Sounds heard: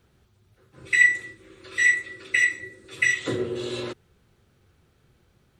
microwave